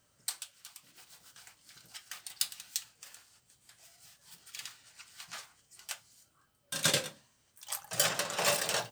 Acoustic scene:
kitchen